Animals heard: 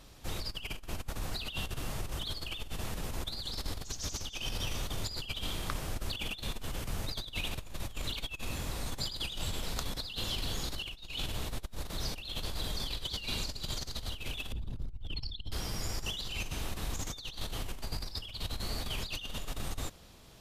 Black-capped Chickadee, Black-throated Blue Warbler, Blackburnian Warbler, Eastern Wood pewee, Ovenbird, Red-eyed Vireo